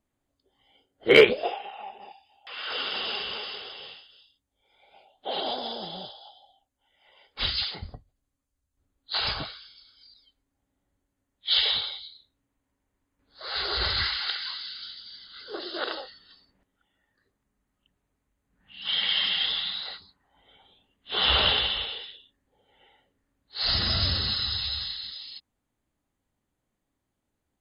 I wasn't able to find the right type of ssss hiss on the site, so I recorded a variety for people to use.